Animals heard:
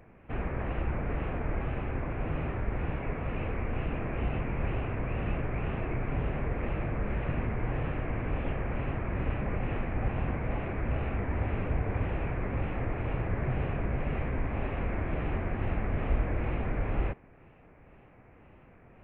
Great Crested Flycatcher